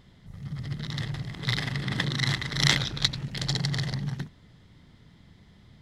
A little rubber wheel - as used on furniture. I held it up to an exercise bike flywheel, and recorded it with an SM58-Mackie Mixer-Audigy soundcard. Part of a sound design cue for a sandbag rope coming loose.
pulley, soundeffect, wheel, spinning